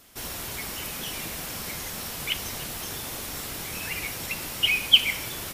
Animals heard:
Common Bulbul